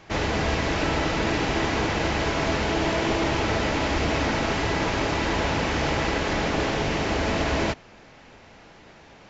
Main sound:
fan